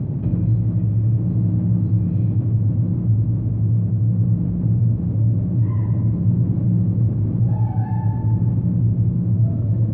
MTA TrainArrive StationAmb
Subway train arrives at station and station ambience